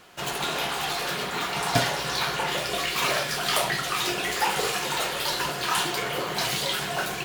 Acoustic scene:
restroom